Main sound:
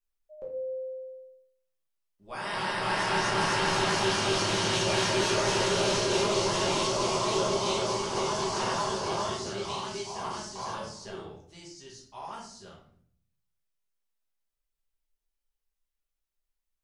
speech